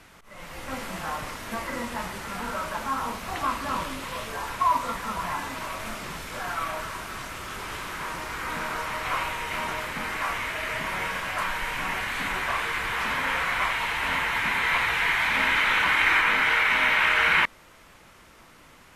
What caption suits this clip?
tv car 280510
28.05.2010: about 23.30. Górna Wilda street in the city of Poznan. The sound of TV adverts that were audible by the open window on the first floor of the tenement. The sound is deafen by passing by car (cobbled street).
more on: